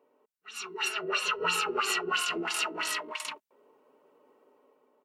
Low E string on acoustic guitar scrape slide with pick. Increased pitch, wah-wah effect at 31.2%, light tremolo,fade and noise reduction used. Recorded with Conexant Smart Audio using AT2020 mic, processed on Audacity.
spacey, wah, Wah-wah-wah, sliding, dizzy, slide, string, scrape, funky, spin, guitar, scraping, spinning